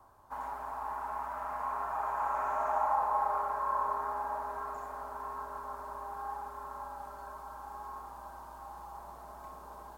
SC Agnews 11 power pylon
Contact mic recording of a power pylon on Lafayette Street in Santa Clara, California, north of Fairway Glen Drive. Recorded July 29, 2012 using a Sony PCM-D50 recorder with a wired Schertler DYN-E-SET contact mic. Traffic noise, resonance, leaves scratching the surface of the pole in the wind.